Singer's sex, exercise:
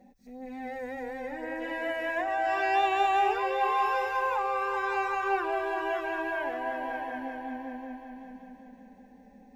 male, arpeggios